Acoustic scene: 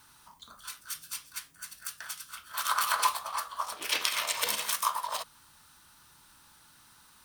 restroom